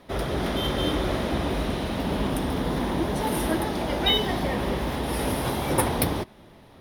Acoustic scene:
subway station